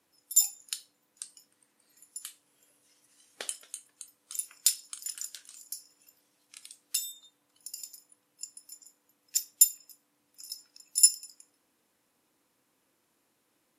Dog Collar Jingling
Jingling a dog collar with a tag on it. Recorded on Razer Kraken Kitty and cleaned up in Audacity.
collar, dog, jingle, jingling, metal, tag